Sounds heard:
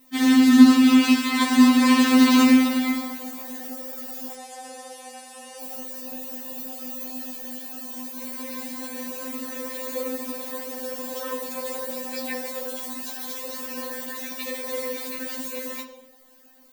running water, toilet flushing